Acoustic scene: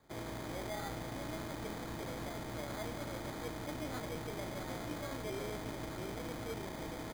subway